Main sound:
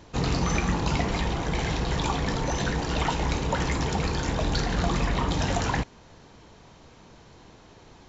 pump